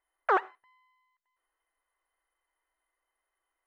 This is a short bleep sound with a pitchblend effect.This sound was created during an experimental session in Ableton Live 7 with various VST plug-ins. It is intended to be used as part of an electronic or glitch "percussion" kit.